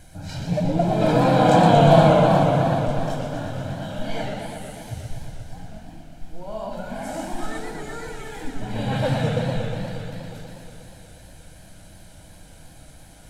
small group laugh 5
A group of about twenty people laughing during a presentation.Recorded from behind the audience using the Zoom H4 on-board microphones.
audience, dry, female, field-recording, funny, group, laugh, male